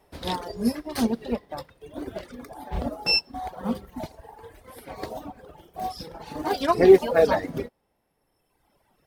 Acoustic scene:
crowded indoor